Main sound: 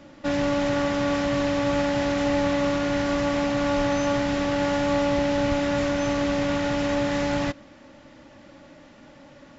fan